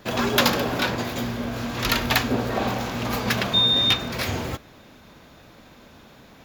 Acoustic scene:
restaurant